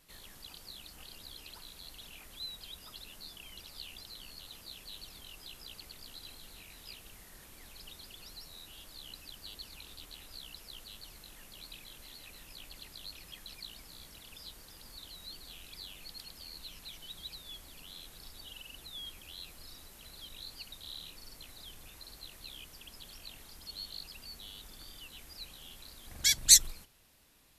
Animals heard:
Erckel's Francolin, Eurasian Skylark, Hawaii Amakihi